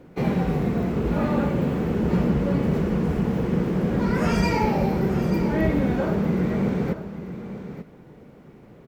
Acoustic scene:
subway station